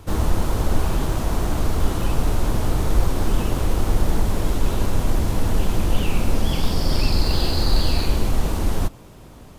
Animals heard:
Pine Warbler, Red-eyed Vireo, Scarlet Tanager